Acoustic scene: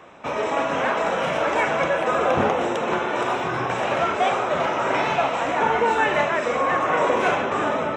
cafe